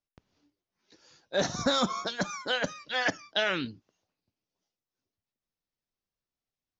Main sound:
cough